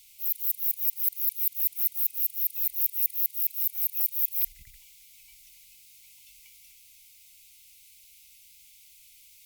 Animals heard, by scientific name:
Platycleis affinis